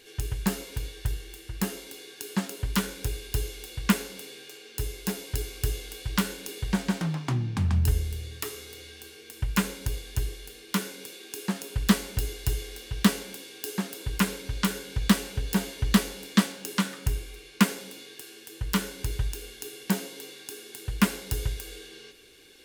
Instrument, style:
drum kit, rock